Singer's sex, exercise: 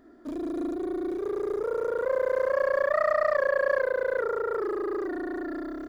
female, scales